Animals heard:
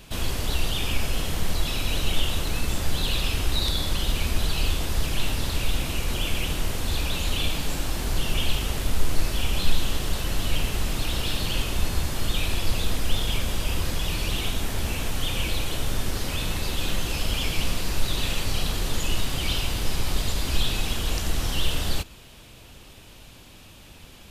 Blue-headed Vireo, Red-eyed Vireo, Winter Wren